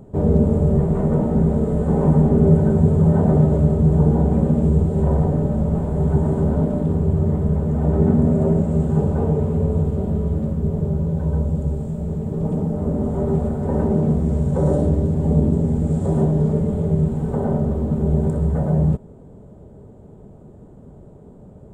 GGB A0207 suspender SE01SW
Contact mic recording of the Golden Gate Bridge in San Francisco, CA, USA at the southeast approach, suspender #1. Recorded October 18, 2009 using a Sony PCM-D50 recorder with Schertler DYN-E-SET wired mic.
contact-mic, Golden-Gate-Bridge, DYN-E-SET, contact-microphone, Schertler, steel, wikiGong